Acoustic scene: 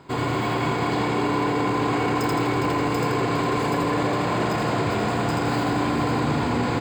subway